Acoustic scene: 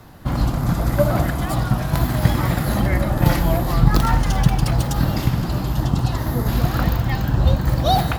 park